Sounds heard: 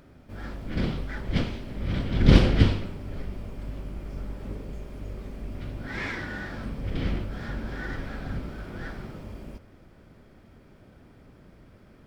wind